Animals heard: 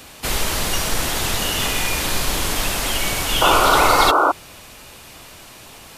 Ovenbird, Rose-breasted Grosbeak, Wood Thrush